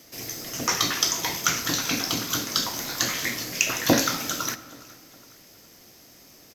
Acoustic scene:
restroom